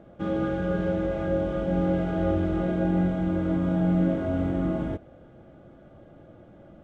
Synth Loop 11 2 - (Time-Stretched)
Synth Loop 11